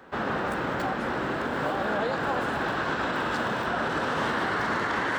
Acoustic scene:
street